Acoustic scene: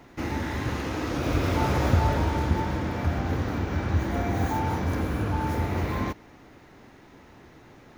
street